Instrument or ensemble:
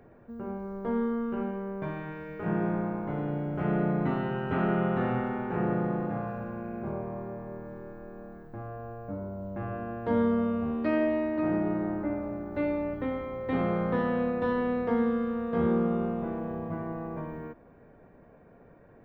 solo piano